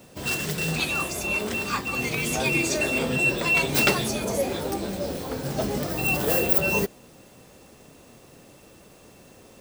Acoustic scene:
crowded indoor